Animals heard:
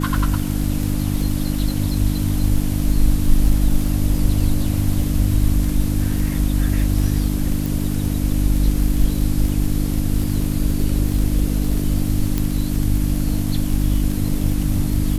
Erckel's Francolin, Eurasian Skylark, Hawaii Amakihi